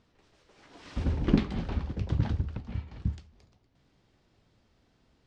In an attempt to capture the sound of a person falling quite painfully, we tipped a box of shoes down the stairs. Add a cheap condenser mic into the mix and this is what you get. Enjoy!